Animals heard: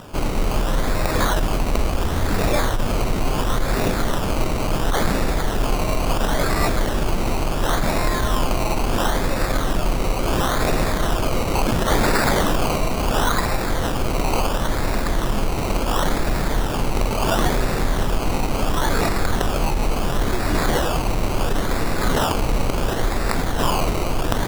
American Crow, Black-throated Blue Warbler, Red-breasted Nuthatch, Red-eyed Vireo